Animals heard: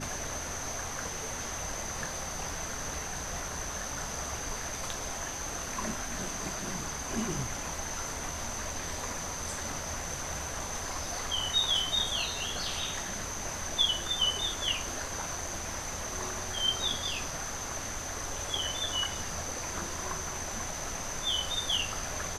Rufous-breasted Wren